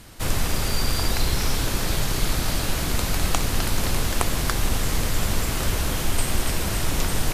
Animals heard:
Black-throated Green Warbler, Eastern Chipmunk, Ovenbird